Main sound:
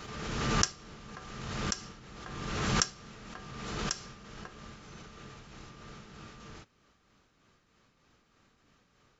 valve